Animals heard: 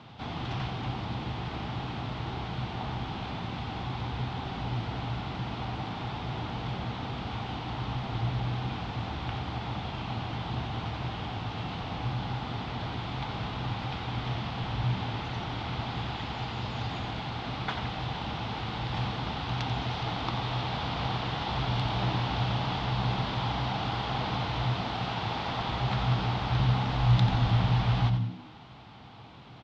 American Redstart